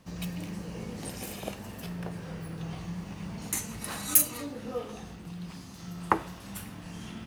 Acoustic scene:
restaurant